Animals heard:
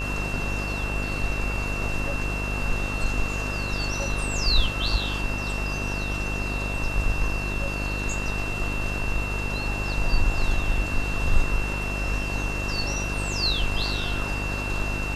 Rufous-collared Sparrow